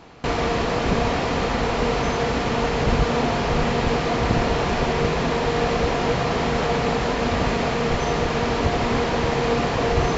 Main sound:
fan